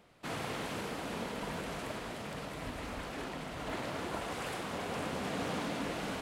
Sea recorded from Seashore (far)
date: 2011, 08th Dec.
time: 11:00 AM
gear: Zoom H4 | Rycote Windjammer
place: Tonnara Florio (Favignana - Trapani, Italy)
description: Recording made during the Ixem festival 2011 in Favignana island (Trapani, Sicily). Shot closer to the sea shore. The sea is very rough and you can hear the waves crashing on the rocks and the wind.